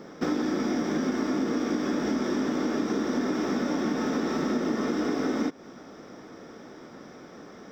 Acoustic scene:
subway